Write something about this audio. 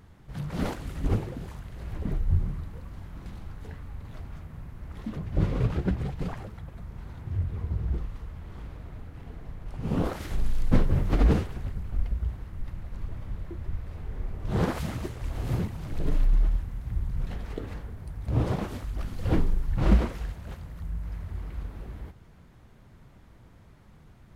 Field recording made in the Hudson River Park in NYC, with a Zoom H1. River is sloshing underneath the pier, creating a suction effect. Low drone of traffic and boats in the background.
waves, pier, water, sloshing